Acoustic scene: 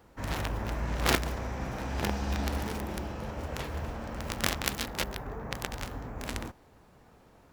residential area